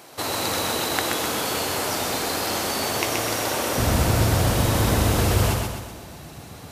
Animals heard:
Winter Wren